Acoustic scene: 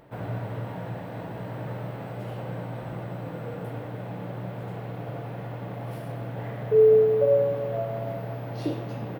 elevator